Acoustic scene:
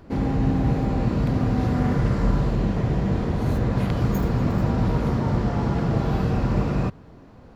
subway